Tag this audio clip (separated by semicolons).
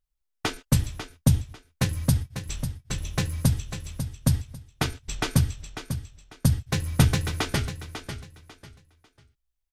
breaks; drum-and-bass